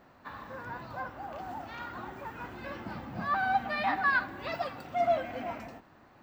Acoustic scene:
residential area